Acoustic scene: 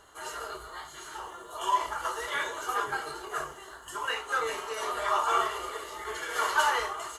crowded indoor